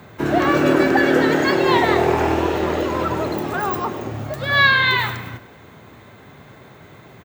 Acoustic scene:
residential area